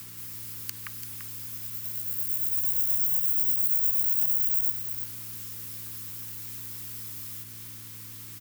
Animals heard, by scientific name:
Chorthippus bornhalmi